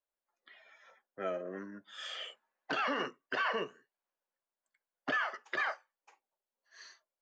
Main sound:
cough